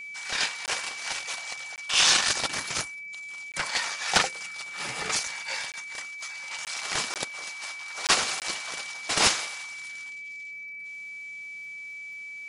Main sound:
lawn mower